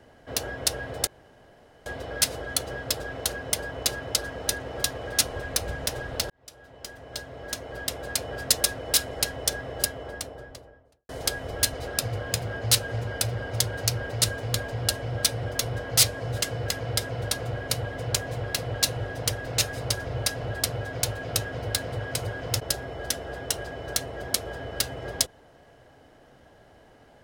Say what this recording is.
A diesel train flushing out the condensation from a particular valve, as I am told. Sounds like electricity sparking or something. It was quite loud, my gain was set extremely low, enough that I didn't pick up any of the road traffic with cars passing a few feet behind me.
Mic: Audio-Technica AT-875R shotgun mic
Recorder: Tascam DR-40